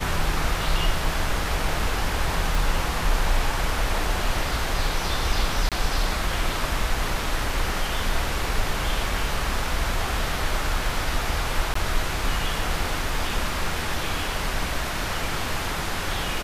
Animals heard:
Ovenbird, Red-eyed Vireo